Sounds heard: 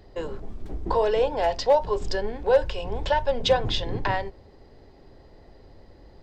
train, rail transport, vehicle